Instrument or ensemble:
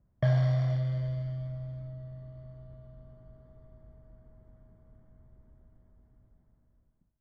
mbira mavembe (gandanga)